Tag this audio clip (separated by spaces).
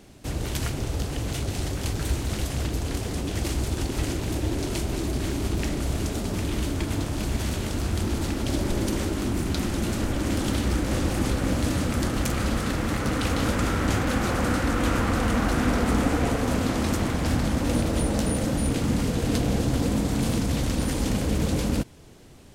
falling leaves